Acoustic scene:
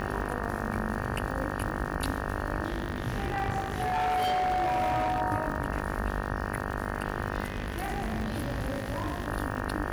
restaurant